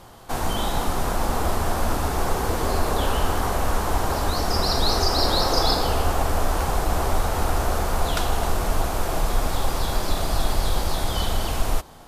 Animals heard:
Blue-headed Vireo, Common Yellowthroat, Ovenbird